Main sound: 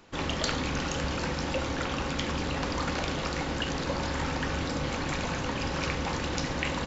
pump